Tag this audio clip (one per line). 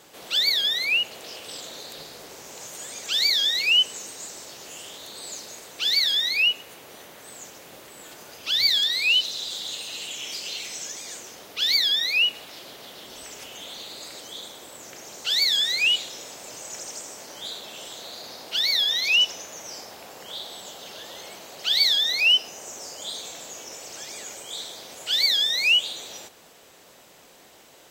insects
pine-forest